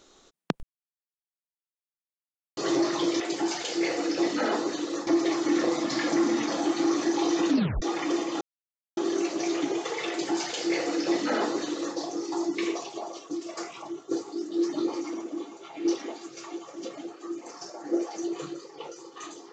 Pee - Pinkeln
Pee on the Toilette
lassen, Pee, Pipi, Wasser, Pinkeln, Toilette